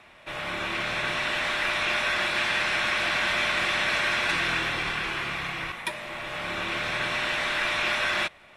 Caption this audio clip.
hand dryer 151110
15.11.2010: about 14.00. the Collegium Historicum building (groundfloor). inside the toilet. the sound of hands dryer.
Sw. Marcin street in the center of Poznan.
noise, machine, field-recording, poland, dryer, toilet, university, collegium-historicum, poznan